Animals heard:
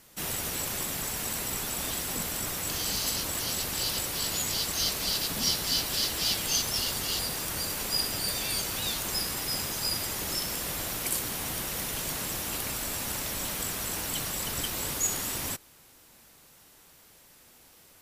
Eastern Violet-backed Sunbird, Rufous Chatterer, Spotted Morning-Thrush